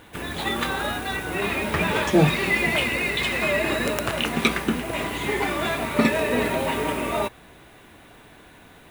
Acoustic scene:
restaurant